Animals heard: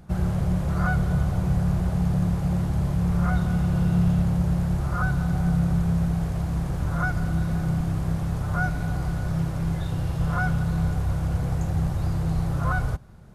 Canada Goose, Northern Cardinal, Red-winged Blackbird